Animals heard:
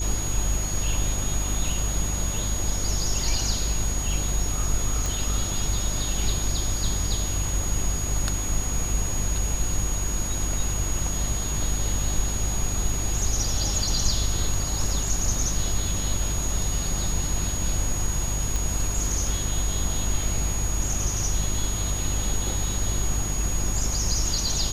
American Crow, Black-capped Chickadee, Chestnut-sided Warbler, Indigo Bunting, Ovenbird